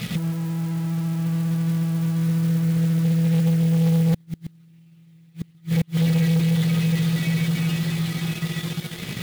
Dist Chr Emin rock
A (5th) string 7th fret, D (4th) string 5th fret. Down strum.
chords, distorted, distorted-guitar, distortion, guitar, guitar-chords, rhythm, rhythm-guitar